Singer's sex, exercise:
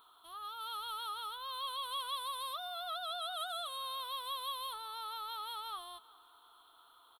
female, arpeggios